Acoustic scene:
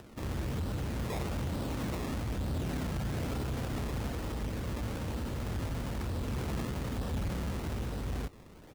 street